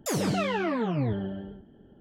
Going through a portal to another dimension, laser weapon being activated, warning signal, whatever crazy sci-fi situation you can think of, this sound will probably fit.
game, laser, space, power, electric, teleport, digital, future, science, sci-fi, electricity